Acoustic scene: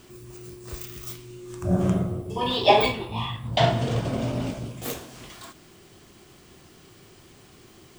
elevator